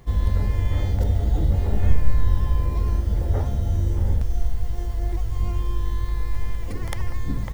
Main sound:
mosquito